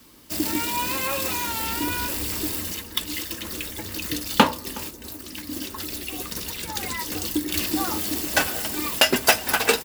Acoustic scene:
kitchen